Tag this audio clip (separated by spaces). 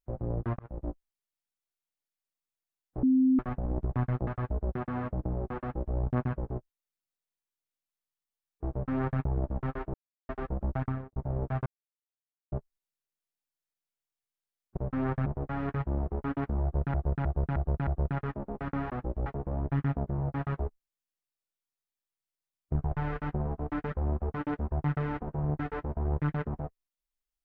synth synthesis house dance electro bounce dub-step effect acid bassline analog loop ambient retro sound techno bass club trance electronic